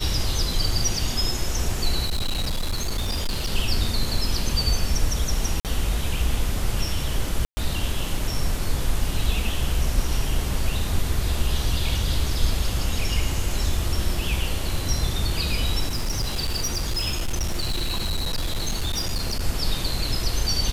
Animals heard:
Blackburnian Warbler, Ovenbird, Red-eyed Vireo, Winter Wren